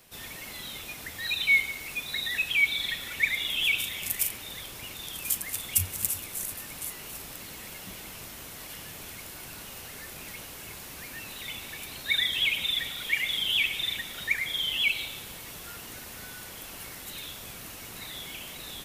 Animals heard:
White-browed Robin-Chat